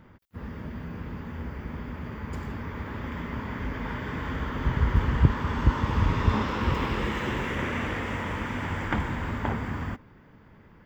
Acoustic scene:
street